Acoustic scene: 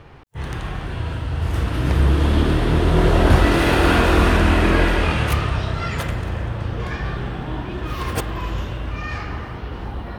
residential area